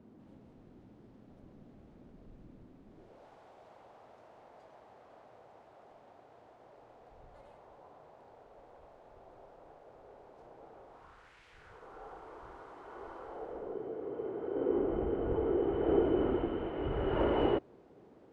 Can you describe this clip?
F-18 hornet pass 01
3 F-18 SuperHornets did a series of flyby's directly over my neighborhood on Nov 12th 2011. I caught sound of the last 2 fly-overs with my Zoom H4
F-18, Fighter, Fly-by, Jet